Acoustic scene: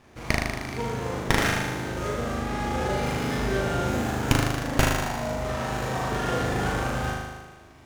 restaurant